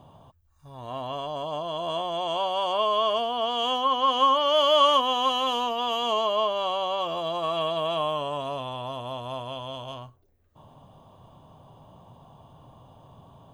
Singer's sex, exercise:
male, scales